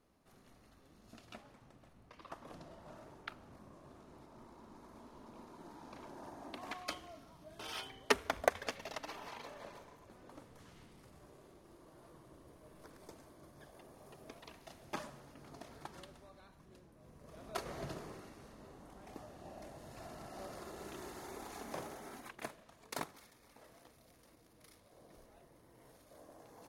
Skate Board Park Zurich
Zurich skate park is the audio recorded from a skate park near the Langstrasse area in Zurich city.